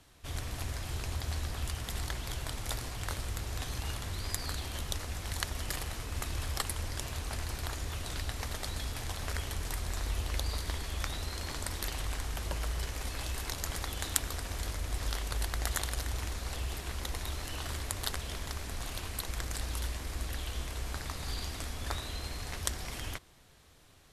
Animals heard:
Black-capped Chickadee, Eastern Wood-Pewee, Red-eyed Vireo